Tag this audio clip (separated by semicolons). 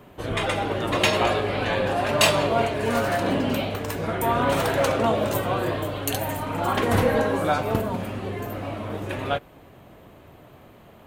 ambient; ambience; vessels; soundscape; cafe; people; cash; lunch; cafeteria